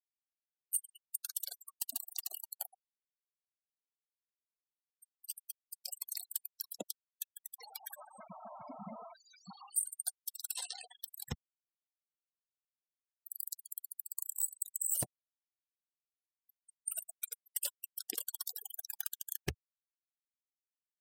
broken umbrella squeaks
It might be useful for tiny robots or other little technical creatures :)